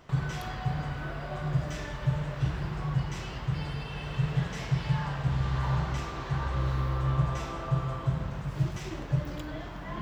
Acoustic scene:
cafe